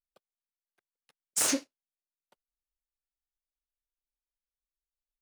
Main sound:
sneeze